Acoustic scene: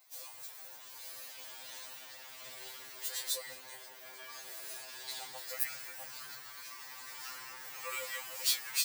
car